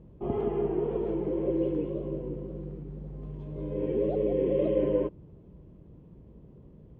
Wobble Choir 1
Found on an old Tascam 244 tape, fuzzy choir sounds. Possibly recorded from a knackered Echoplex tape, I can't recall.
tape, found